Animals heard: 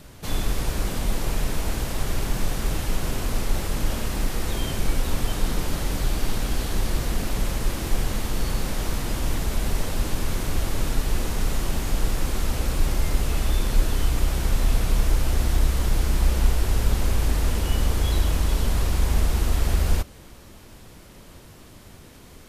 Hermit Thrush, Ovenbird